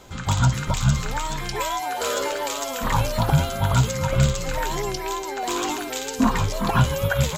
Ever wonder where your Garden Gnome went? Well him and about twenty others have been hangin' out in my back yard. And this is the kinda crap I gotta listen to every evening just when I'm getting ready to go to sleep.
If you would like to check out my original music it is available here:
TRAXIS on Band Camp